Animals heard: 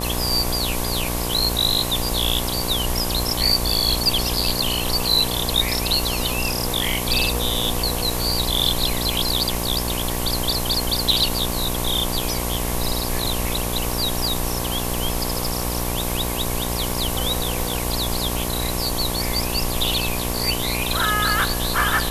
Erckel's Francolin, Eurasian Skylark, Hawaii Amakihi